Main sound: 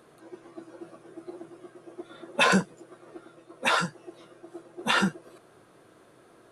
cough